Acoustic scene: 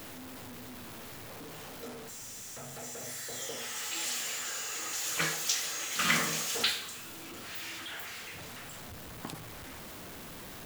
restroom